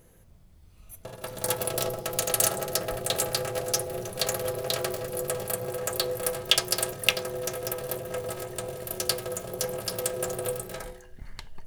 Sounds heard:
sink (filling or washing), domestic sounds and home sounds